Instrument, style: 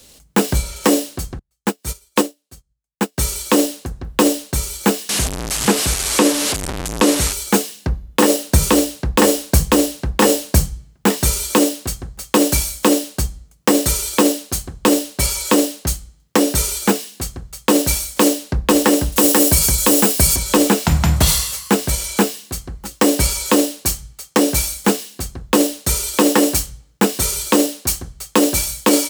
drum kit, afrobeat